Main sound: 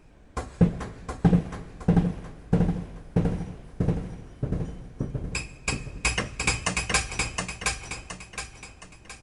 hammer